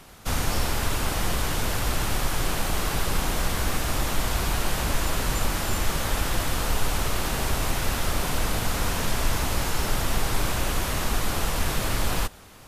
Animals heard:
Golden-crowned Kinglet